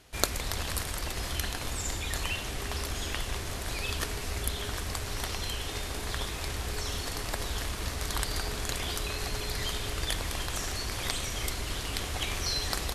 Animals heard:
Black-capped Chickadee, Eastern Wood-Pewee, Gray Catbird, Red-eyed Vireo, unidentified bird